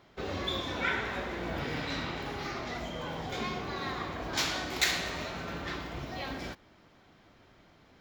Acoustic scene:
crowded indoor